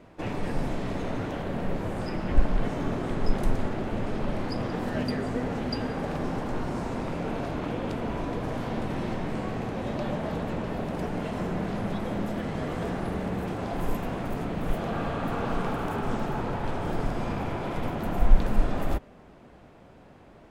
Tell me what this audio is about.
I made this recording standing on a landing overlooking the great hall of Grand Central Terminal in New York City. You can hear general ambiance, chatter, announcements, and train sounds. This recording was made on the evening of 25 March 2008 with a Zoom H4. Light post-production work done in Peak.